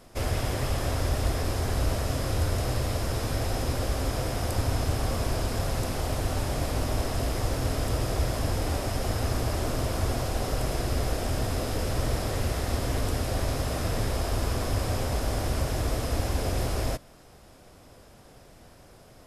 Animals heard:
Northern Cardinal